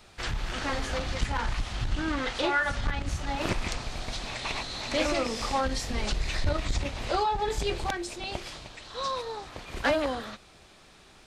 Noisy snake sounds recorded at Busch Wildlife Sanctuary with Olympus DS-40.